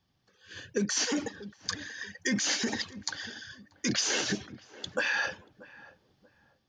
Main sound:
sneeze